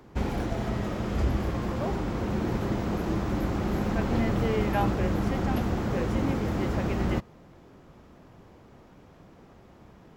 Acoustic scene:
subway